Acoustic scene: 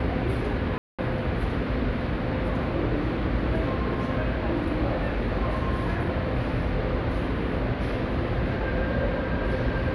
subway station